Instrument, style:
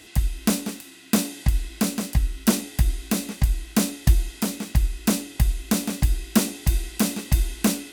drum kit, rock